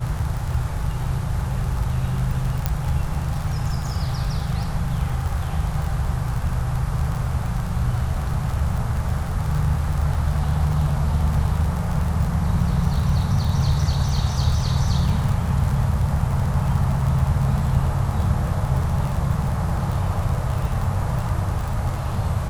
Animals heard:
Ovenbird, Yellow Warbler